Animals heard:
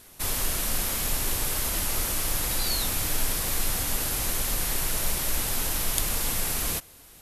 Hawaii Amakihi